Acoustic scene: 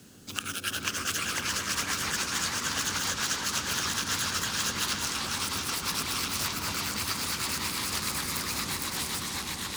restroom